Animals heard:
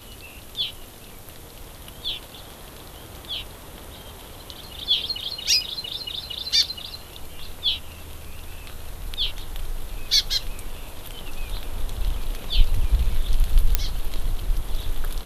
Hawaii Amakihi, Red-billed Leiothrix